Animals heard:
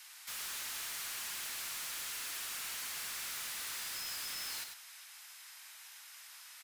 Black-throated Green Warbler